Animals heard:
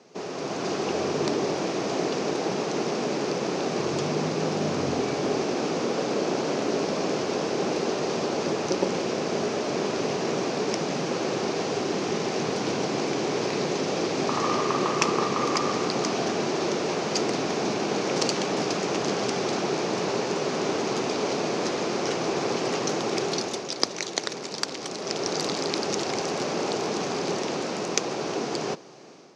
Yellow-bellied Sapsucker